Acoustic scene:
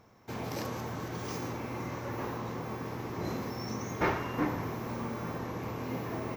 cafe